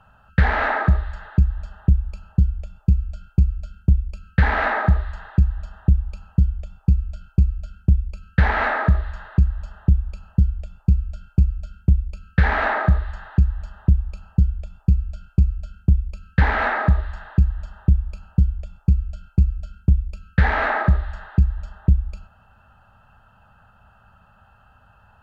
Game loops 001 only drums loop 120 bpm
120, bpm, drums, electronic, game, loop, loops, music, synth